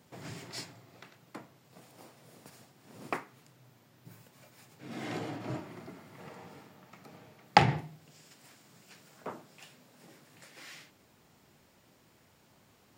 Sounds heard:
wardrobe drawer open close